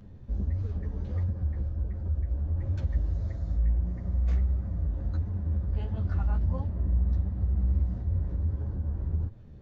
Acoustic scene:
car